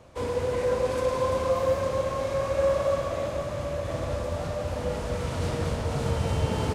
Medellin Metro Walla Calm FormatA
Walla from a Medellin's metro station in a calm day Ambisonics Format A. Recorded with Zoom H3-VR.
Ambience, Waiting-Subway, Subway, Walla, Metro-Calm, Crowd